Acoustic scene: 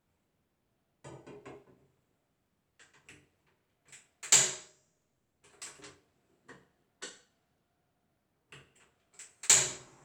kitchen